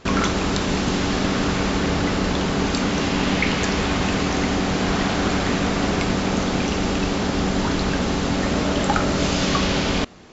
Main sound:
pump